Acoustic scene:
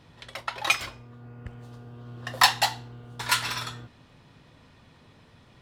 kitchen